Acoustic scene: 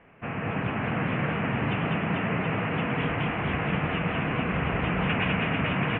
park